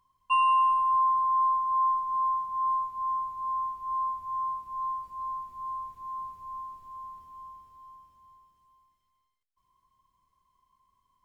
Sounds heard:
wind chime, chime, bell